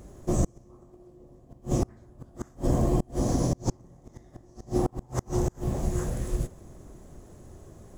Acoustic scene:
elevator